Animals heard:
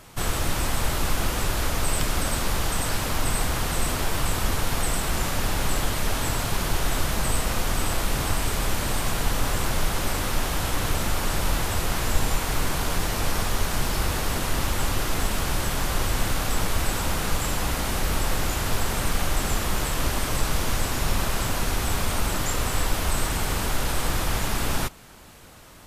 Golden-crowned Kinglet